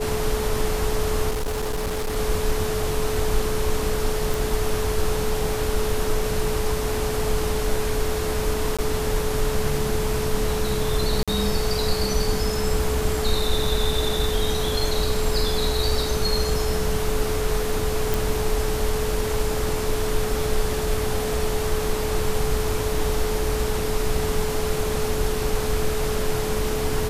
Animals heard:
Winter Wren